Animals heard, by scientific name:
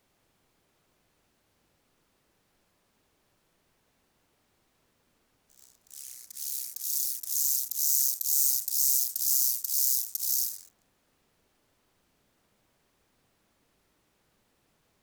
Chorthippus mollis